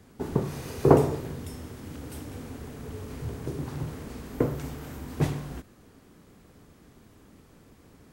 Soft Step in Wood
Suspense, Orchestral, Thriller